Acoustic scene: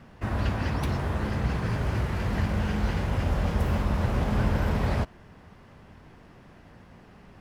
street